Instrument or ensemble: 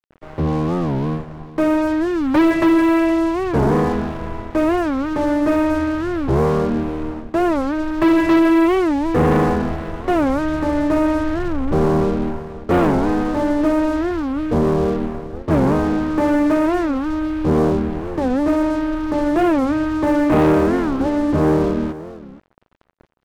solo piano